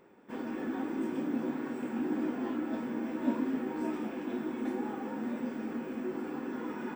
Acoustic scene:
park